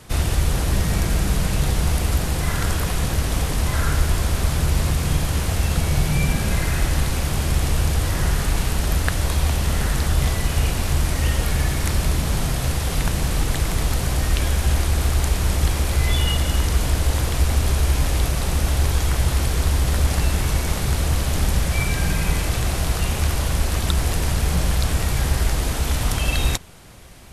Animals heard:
Red-bellied Woodpecker, Wood Thrush